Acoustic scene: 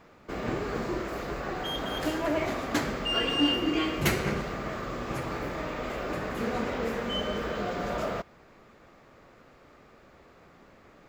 subway station